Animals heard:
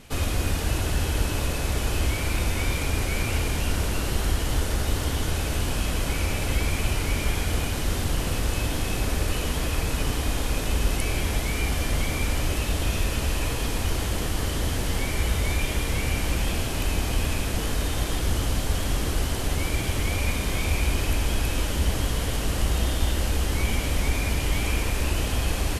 Tufted Titmouse